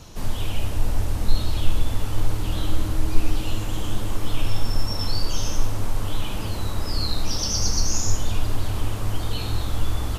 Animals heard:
Black-throated Blue Warbler, Black-throated Green Warbler, Eastern Wood pewee, Red-eyed Vireo